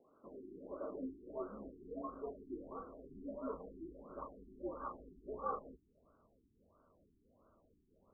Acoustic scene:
bus